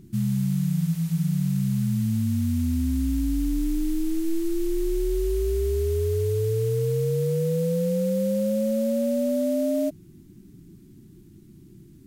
left: Random[] + 5*Sin[(220 + 50*t)*Pi*t] / right: 0.75*Random[] + 7*Cos[(440 - 50*t)*Pi*t] for t=0 to 10
mathematic, formula